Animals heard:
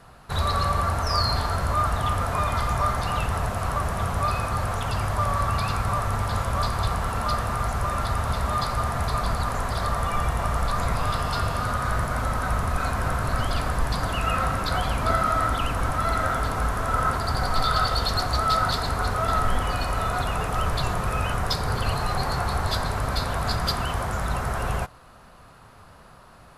Canada Goose, Red-winged Blackbird